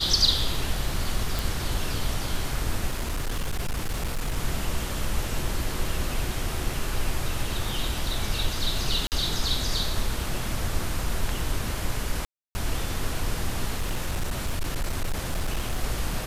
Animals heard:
Ovenbird, Red-eyed Vireo